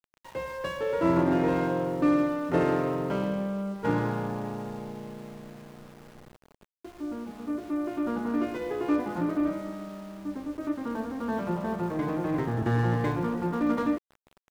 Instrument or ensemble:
solo piano